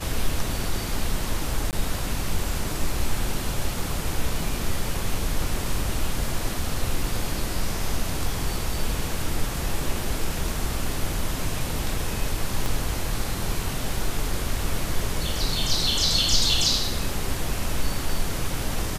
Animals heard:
Black-throated Green Warbler, Ovenbird